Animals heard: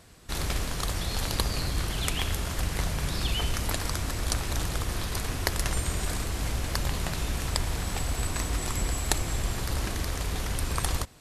Eastern Wood-Pewee, Red-eyed Vireo, unidentified bird